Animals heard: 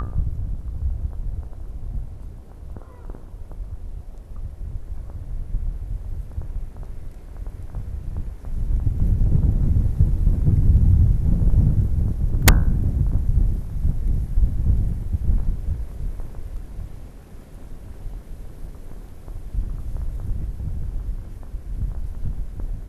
Canada Goose